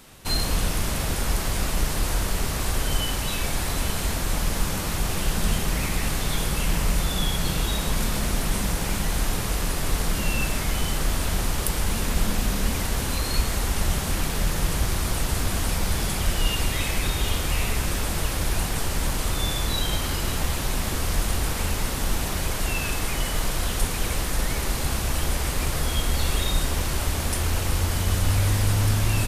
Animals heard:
Hermit Thrush